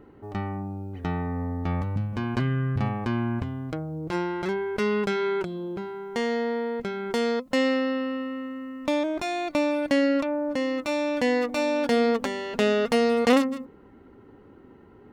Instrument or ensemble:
acoustic guitar